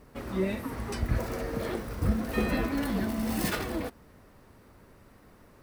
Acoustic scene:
cafe